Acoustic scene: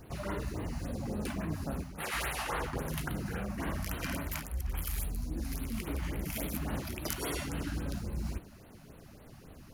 restaurant